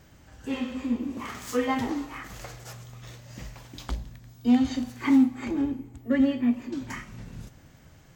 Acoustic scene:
elevator